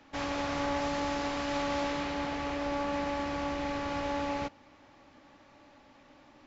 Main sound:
fan